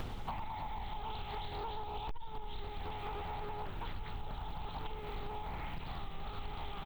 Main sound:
mosquito